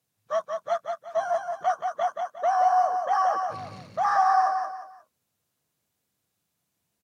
Human impersonation of a dog. Captured with Microfone Condensador AKG C414.
bark, animals, 3naudio17, dogsound, dog